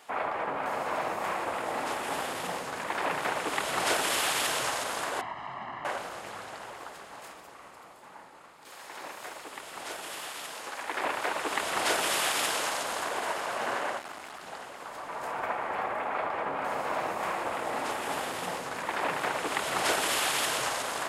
A wave sound fabricated from other sounds:
metal sliding doors, breaking glass and ice falling into water.